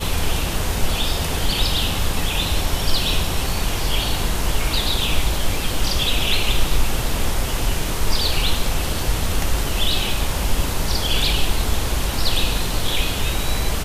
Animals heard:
Black-throated Green Warbler, Eastern Wood pewee, Red-eyed Vireo